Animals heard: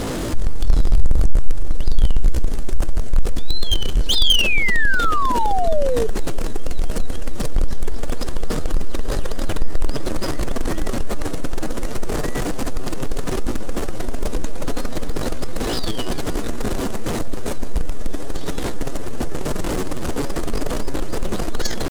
Hawaii Amakihi